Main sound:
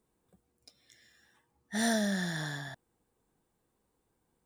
sigh